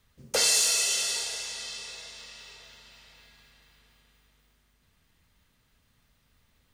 Sting, rimshot, drum roll (smooth)
Made with Reason by Propellerhead Software.